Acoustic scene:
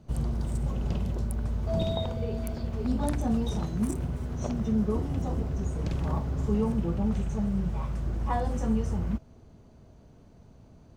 bus